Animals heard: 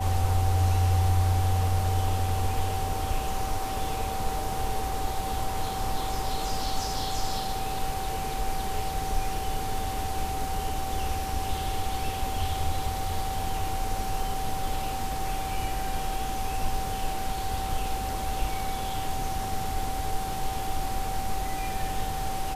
Ovenbird, Scarlet Tanager, Wood Thrush